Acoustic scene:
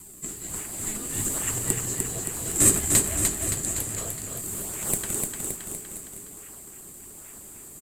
elevator